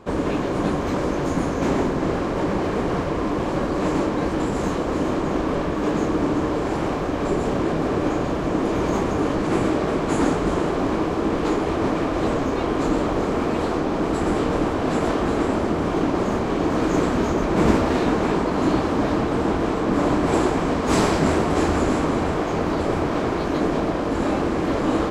Moscow down to the subway
Moscow, going under[ground], 17-Aug-2009
metro, moscow, subway